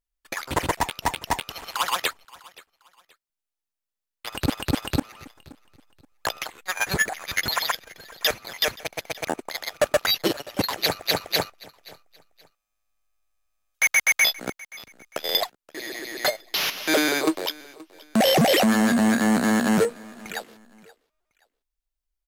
Speak Live Cut
My circuit bent speak and spell run through the live cut plug-in. Tons of possibilities here to cut it up for one shots are use bigger pieces for loops.
noise, speak, spell, circuit-bent, speak-n-spell, glitch